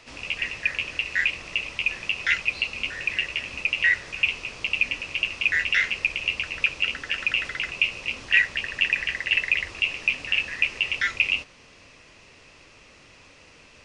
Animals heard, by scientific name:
Boana bischoffi, Boana leptolineata, Leptodactylus latrans, Sphaenorhynchus surdus